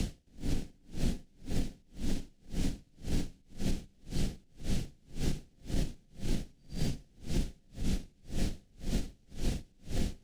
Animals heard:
Black-throated Green Warbler